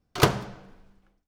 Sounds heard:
slam, microwave oven, door, domestic sounds and home sounds